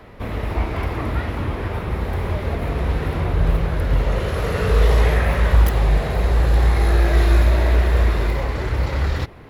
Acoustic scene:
residential area